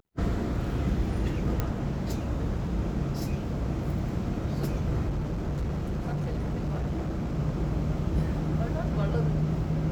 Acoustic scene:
subway